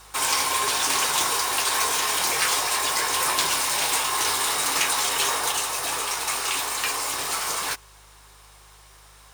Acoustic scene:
restroom